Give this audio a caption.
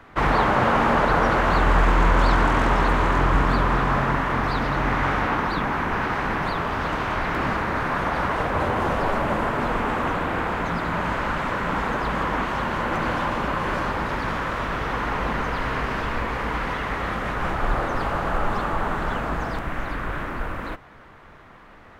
Traffic in the morning in Berlin. Prenzlauer Promenade
town, urban